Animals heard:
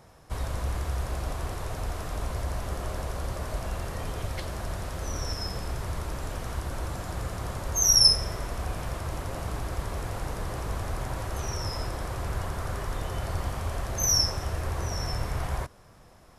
Red-winged Blackbird